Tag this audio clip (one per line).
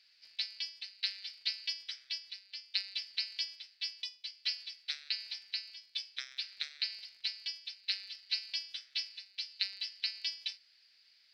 synth
techno
elektro
electro
ambient
bpm-140
new
modern